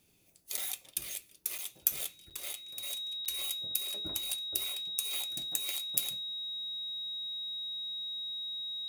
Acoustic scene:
kitchen